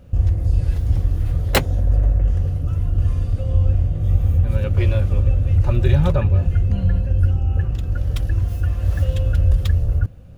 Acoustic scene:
car